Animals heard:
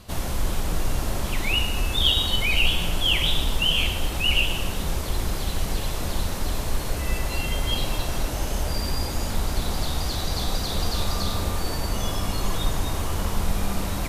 Black-throated Green Warbler, Hermit Thrush, Ovenbird, Scarlet Tanager